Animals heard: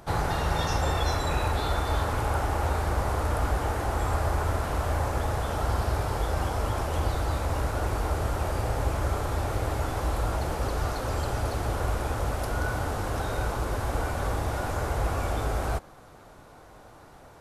Blue Jay, Canada Goose, Song Sparrow, unidentified bird